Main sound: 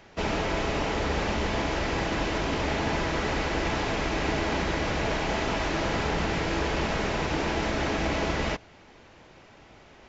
fan